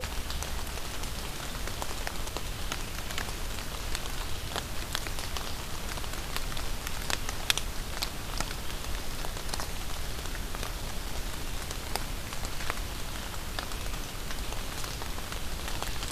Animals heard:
Ovenbird